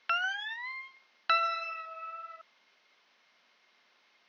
100 Lofi Defy Joker keys 01
Lofi Defy joker keys 1
100BPM, Defy, Destruction, kit, Lofi, remix